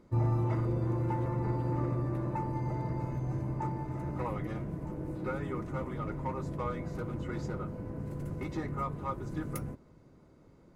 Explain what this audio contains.
Qantas City Flyer 670 - Safety
Safety announcement. Recording chain - Edirol R09HR internal mics.
aeroplane, aircraft, airplane, ambience, announcement, boeing-737, cabin-noise, field-recording, jet, qantas